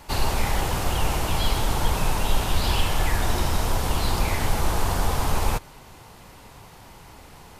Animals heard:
American Robin, Veery